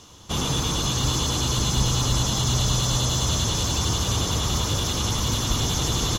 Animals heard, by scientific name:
Neotibicen tibicen